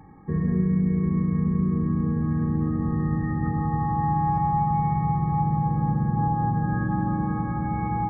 Rhodes, reverb, echo. I tell you all my secrets through sounds.